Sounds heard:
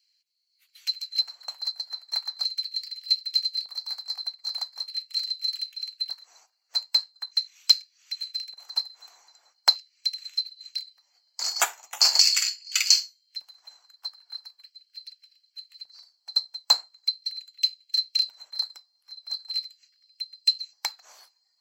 keyboard typing, keychain